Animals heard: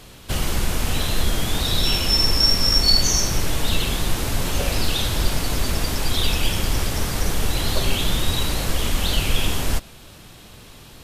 Black-throated Green Warbler, Eastern Kingbird, Eastern Wood pewee, Red-eyed Vireo